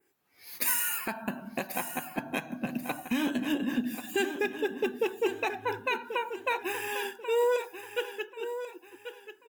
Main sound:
laughter